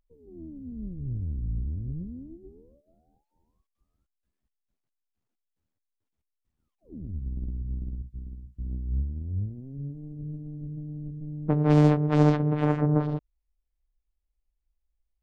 Wobbly synthetic effect
A synthesized wobbly effect sound. Can be useful as an effect for various media productions.